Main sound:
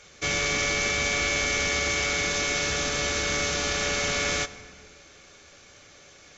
pump